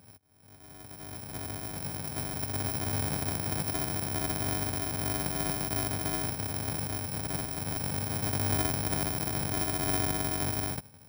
low atmosphir
suspended sound low key for Fatal scenes
atmosphir, low, music, suspended